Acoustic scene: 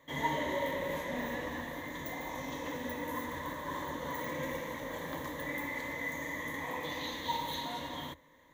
subway station